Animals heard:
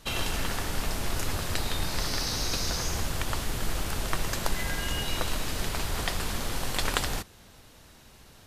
Black-throated Blue Warbler, Wood Thrush